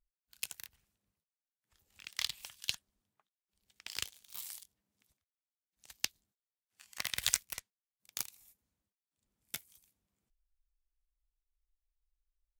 Just a broken celery. Please write in the comments where you used this sound. Thanks!